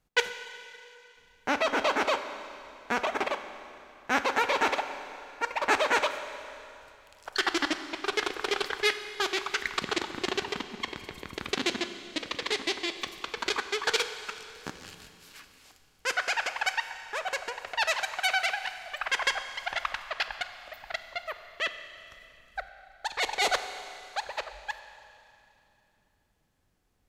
Swiping Glass
Touchscreen device + paper towel + rubbing alcohol = music. Recorded with a Zoom H2.